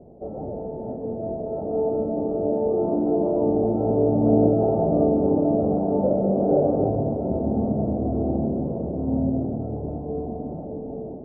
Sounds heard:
musical instrument, music